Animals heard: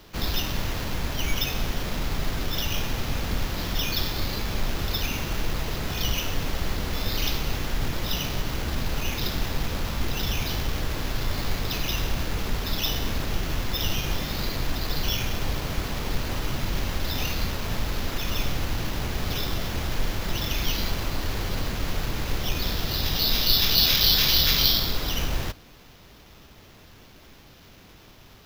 Hermit Thrush, Ovenbird, Red-eyed Vireo